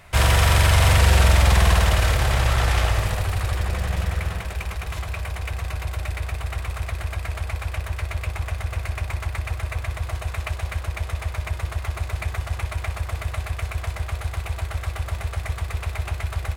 A Catarpillar recorded closely with a Zoom H4N internal Mic plus Sanken CS-3